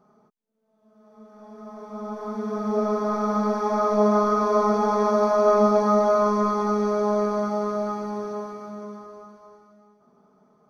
Melancholy Choir
Pad sound with a light, indifferent vocal quality.
pad, dark, ambient, dirge, soundscape, choir, vocal